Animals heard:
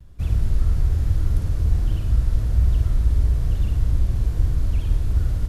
American Crow, Red-eyed Vireo